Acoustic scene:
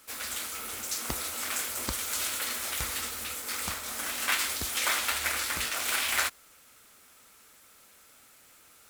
restroom